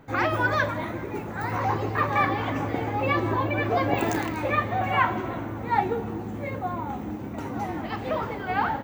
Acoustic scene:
residential area